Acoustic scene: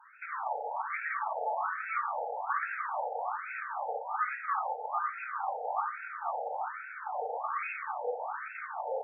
subway station